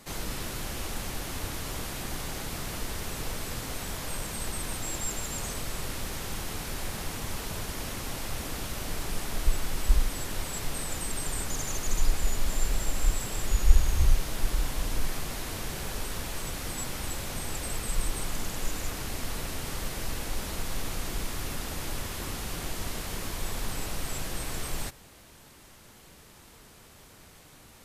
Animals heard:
Golden-crowned Kinglet